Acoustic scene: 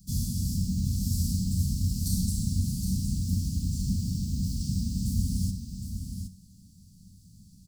subway station